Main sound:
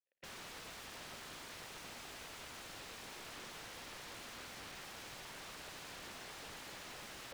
fan